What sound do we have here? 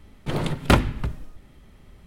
printer sound stomp